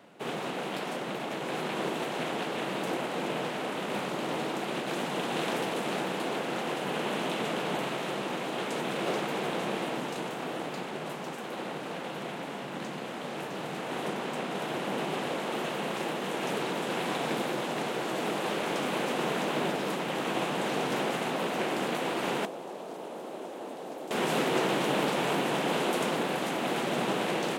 Canopy Rain
Rainstorm recorded under a plastic canopy.